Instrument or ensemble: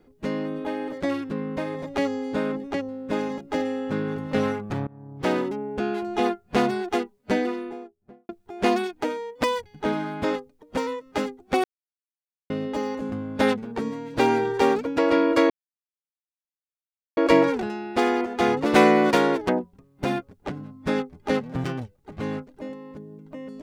acoustic guitar